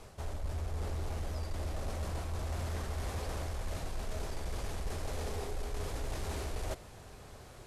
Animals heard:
Red-winged Blackbird